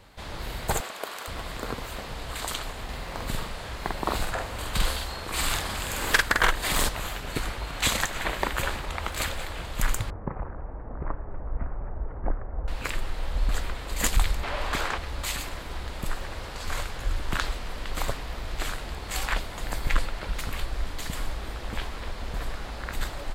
saturday walk in the park
Just me taking a little walk in the park in Varde, in Denmark. The path brings me in different places, so you can hear footsteps in grabble, in leafs and in forrest soil.
Recorded with a Sony minidisc MZ-R30 with binaural in-ear microphones. Edited in Audacity 1.3.5-beta on ubuntu 8.04.2 linux.
ambience, walking, grabble, park, fieldrecording, binaural